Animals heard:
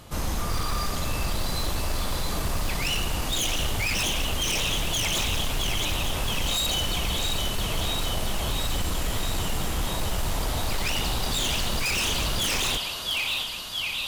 Black-capped Chickadee, Black-throated Green Warbler, Hermit Thrush, Ovenbird, Scarlet Tanager